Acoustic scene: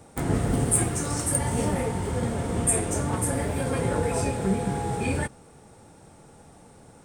subway